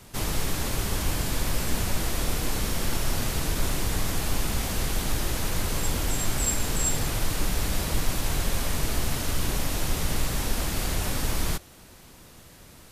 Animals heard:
Black-throated Green Warbler, Golden-crowned Kinglet